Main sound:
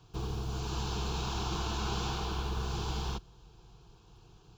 fan